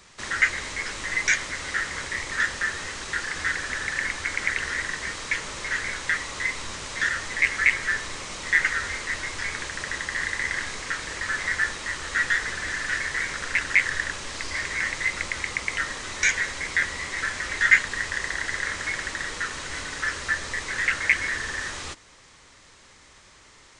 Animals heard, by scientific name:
Boana bischoffi